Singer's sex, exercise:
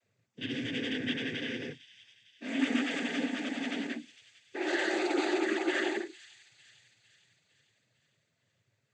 male, long tones